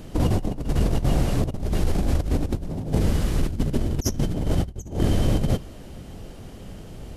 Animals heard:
Yellow Warbler